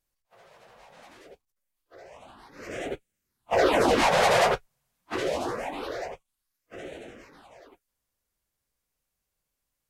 CUT Silence
"Paysage sonore" Boomerang
- Industrial; Spatial.
- Turbines...
^v^v^v^v^v^v^
Jam Under My Own Steam
Atmospheric, Boomerang, Crescendo, Soundscape